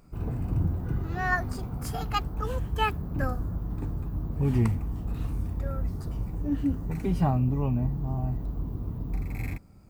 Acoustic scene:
car